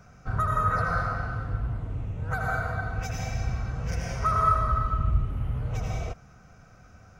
Barking Geese echo
goose, honking, honk, pond, quack, geese